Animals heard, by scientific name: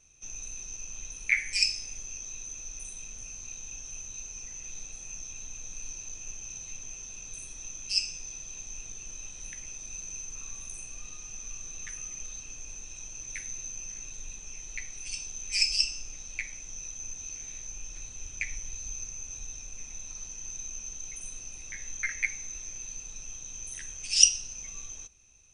Dendropsophus minutus, Pithecopus azureus